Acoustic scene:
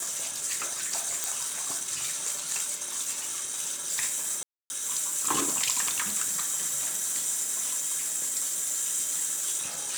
restroom